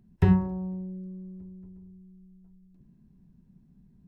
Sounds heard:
bowed string instrument, musical instrument, music